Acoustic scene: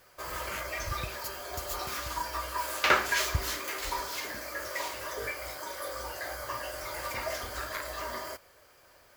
restroom